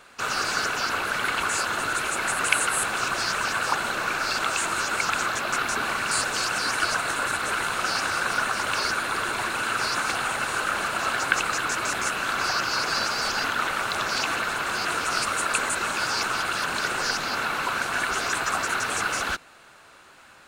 Underwater creatures in creek
So I put my hydrophones in the upper reaches of the Baron River (Mount Hypipamee National Park, far North Queensland - Australia) expecting to hear only gurgling and bubbling, but to my surprise there was some aquatic creatures communicating (sounds a little like crickets). I suspect it's either a fish, crustacean or insects of some sort. Recording chain: Home made hydrophones from Panasonic WM61-A - Edirol R09HR.
aquatic-sounds, atherton-tablelands, baron-river, Baron-River-Australia, creek, hydrophones, mount-hypipamee-national-park, mystery, rainforest, underwater